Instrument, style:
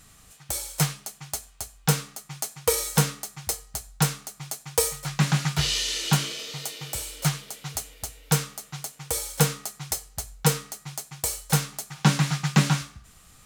drum kit, funk